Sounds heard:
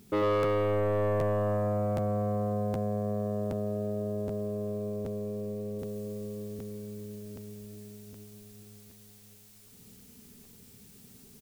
keyboard (musical), musical instrument, music